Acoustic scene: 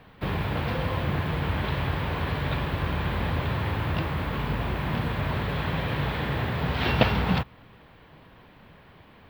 residential area